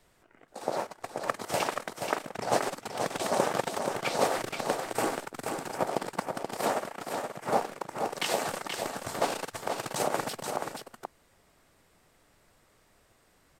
Snow walk
Walking in snow. Recorded with zoom h4npro and Rode video micro. Hope you can use it.
foot, footstep, footsteps, freeze, snow, step, steps, walk, walking